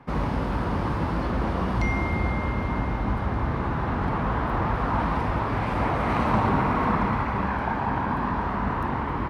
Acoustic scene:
street